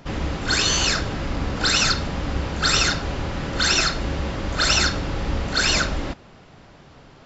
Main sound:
slide rail